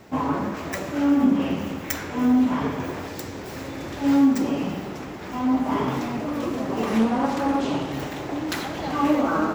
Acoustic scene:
subway station